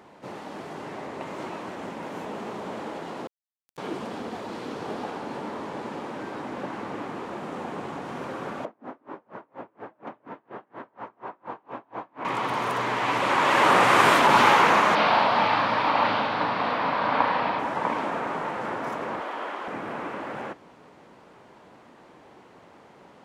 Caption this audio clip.
Ambiente - trafico ligero 2
Ambience from light traffic
MONO reccorded with Sennheiser 416 and Fostex FR2
car, city, traffic